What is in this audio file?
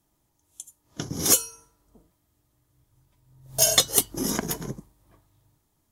Me opening and closing a hollow metallic lid
Recorded using HDR PJ260V then edited using Audacity